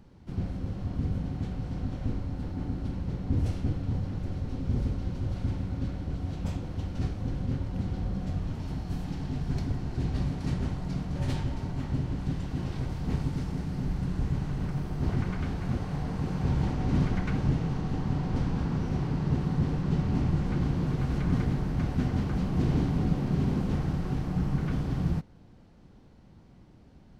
inside the 'cremallera' of núria, a little train climbing the Pyrenees mountains
more quiet take